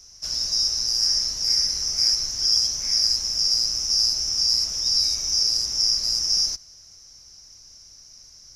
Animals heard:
Gray Antbird, Hauxwell's Thrush, Piratic Flycatcher, Screaming Piha